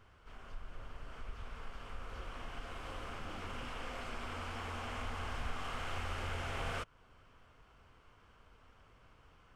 truck real peterbilt delivery slow speed throaty winter harsh
delivery, harsh, peterbilt, real, slow, speed, throaty, truck, winter